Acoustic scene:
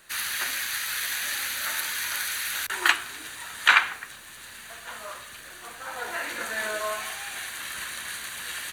restaurant